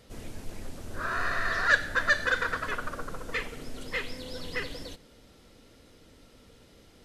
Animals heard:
Erckel's Francolin, Hawaii Amakihi